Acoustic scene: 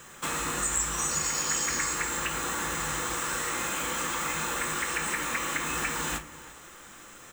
park